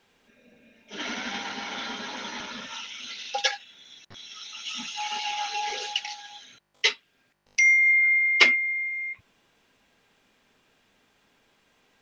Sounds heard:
coffee machine, phone ringing